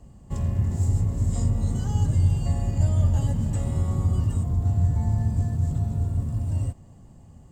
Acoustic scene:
car